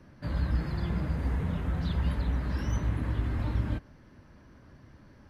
Black Francolin Larnaca
The call of a black francolin is a sound I wanted to record for many years, and yesterday I was lucky to find one in a near enough range.
I was sitting at a restaurant, and I heard one calling in the near by trees.
Also some other birds can be heard domestic and wild, some wind sound, a bit of traffic and maybe some voices in the distance.
Recorded with an iphone xs and the application just press record.
birds, black-francolin